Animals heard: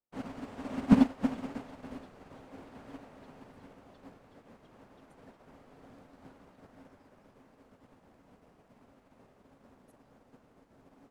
Erckel's Francolin, Hawaii Amakihi